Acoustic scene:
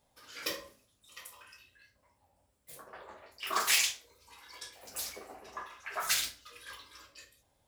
restroom